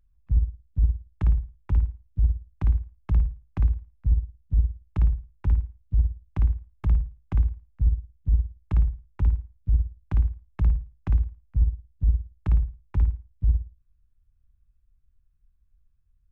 Experimental Kick Loops (13)
A collection of low end bass kick loops perfect for techno,experimental and rhythmic electronic music. Loop audio files.
drum-loop, percs, end, bass, BARS, 4, groovy, sound, groove, kick, rhythm, drum, 120BPM, 2BARS, Low, Techno, loop, dance, beat, rhythmic, percussion-loop, design